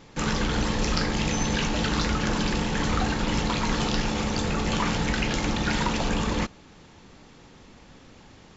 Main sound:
pump